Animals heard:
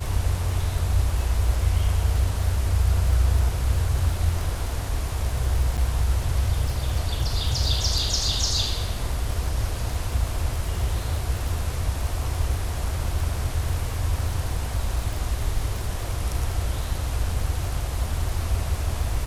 Ovenbird